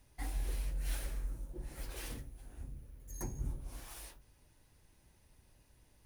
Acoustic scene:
elevator